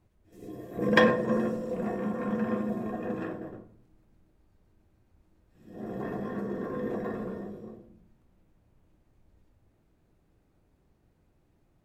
Moving chair
Recorded with a zoom H6. Dragging a chair across the room on a hard floor.